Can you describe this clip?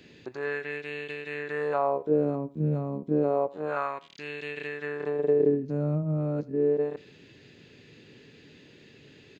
generated using a speech synthesis program, using random syllables and letters. filtered high-end noise and added light reverb. Slowed, stretched and filtered again for noise. added heavy phaser.